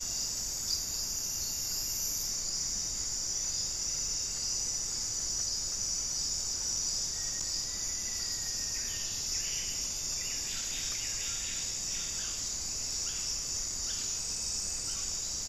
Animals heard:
Black-faced Antthrush, Buff-breasted Wren, unidentified bird